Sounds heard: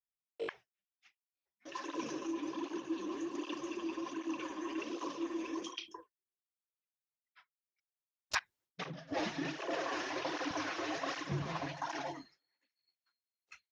running water, toilet flushing